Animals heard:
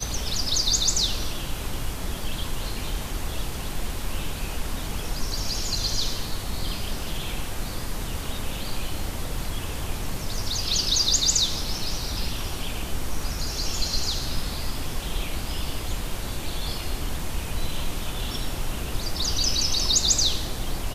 Black-capped Chickadee, Black-throated Blue Warbler, Chestnut-sided Warbler, Red-eyed Vireo